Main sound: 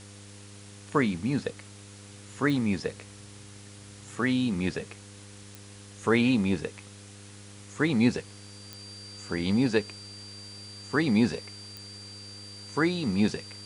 speech